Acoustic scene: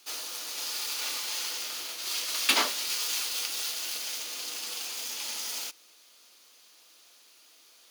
kitchen